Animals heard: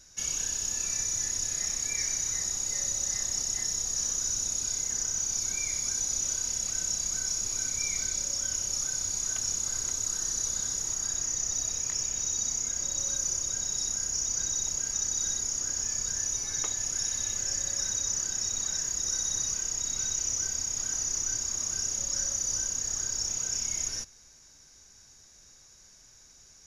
Amazonian Trogon, Black-faced Antthrush, Buff-breasted Wren, Goeldi's Antbird, Gray-fronted Dove, Hauxwell's Thrush, Long-winged Antwren, Mealy Parrot, Plain-winged Antshrike, Spot-winged Antshrike, Striped Woodcreeper, unidentified bird